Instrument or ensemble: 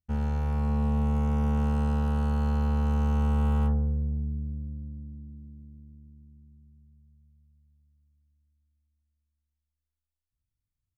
contrabass